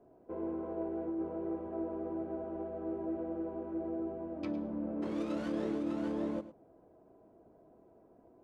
Love Jesus Lead.
Synths:Ableton live,silenth1,Massive,minimoog va,Kontakt.
minimoog, fx, Lead